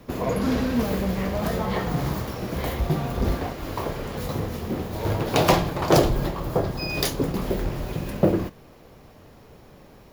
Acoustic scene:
elevator